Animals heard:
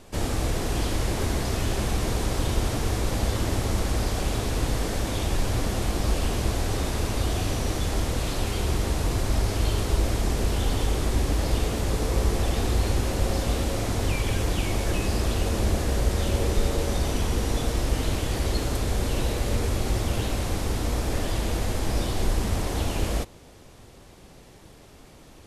Baltimore Oriole, Red-eyed Vireo